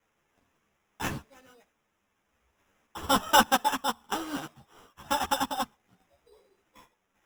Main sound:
laughter